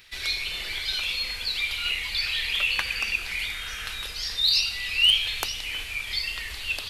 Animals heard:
Apapane, Iiwi, Red-billed Leiothrix